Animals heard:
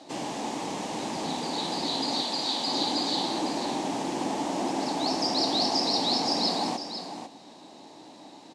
Common Yellowthroat, Ovenbird